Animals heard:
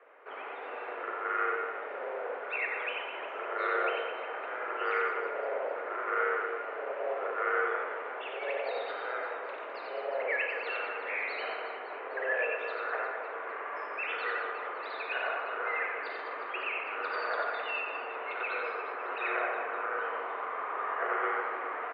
Gray Catbird